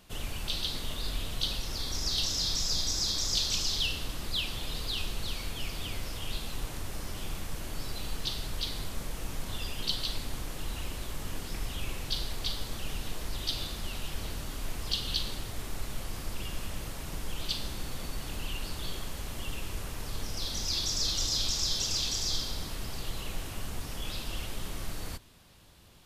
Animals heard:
Black-throated Green Warbler, Ovenbird, Red-eyed Vireo, Unknown